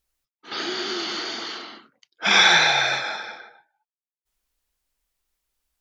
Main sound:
sigh